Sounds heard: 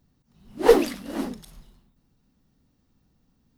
whoosh and swoosh and swish